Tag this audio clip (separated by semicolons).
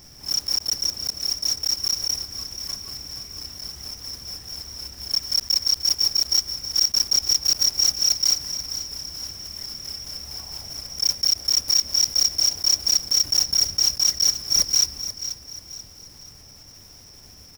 birds; crickets; field-recording; insects; marsh; nature; spring